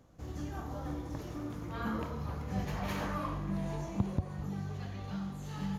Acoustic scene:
cafe